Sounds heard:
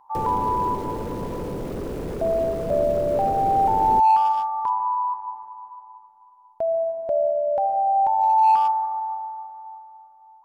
alarm